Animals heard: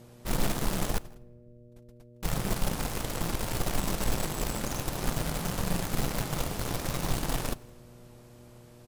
Golden-crowned Kinglet